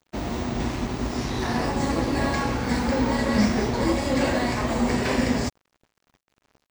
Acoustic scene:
cafe